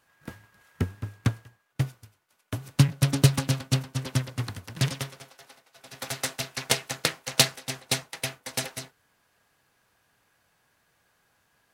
elastic foley 1 irakaz
Me plucking elastic
foley, elastic, pluck